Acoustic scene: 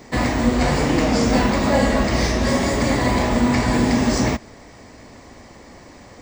cafe